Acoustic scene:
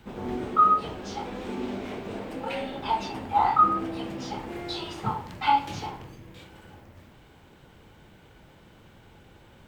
elevator